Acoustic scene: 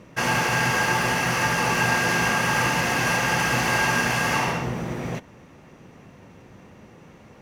cafe